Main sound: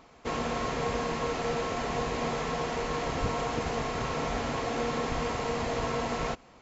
fan